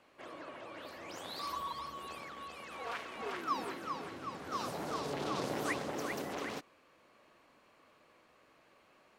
ESERBEZE Granular scape 17
16.This sample is part of the "ESERBEZE Granular scape pack 2" sample pack. 4 minutes of weird granular space ambiance. A space race.
effect, granular, soundscape, drone, reaktor, electronic, space